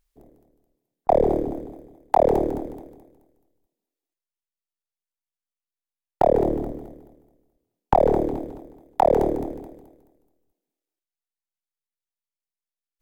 140 bpm ATTACK LOOP 1 ELEMENT 5 mastererd 16 bit
One of the elements of the complete loop. The sound resembles an acidic
bass sound. Mastered down to 16 bits using mastering effects from
Elemental Audio and TC.
techno, 140bpm, drumloop, beat